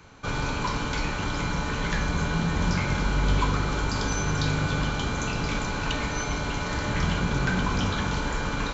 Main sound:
pump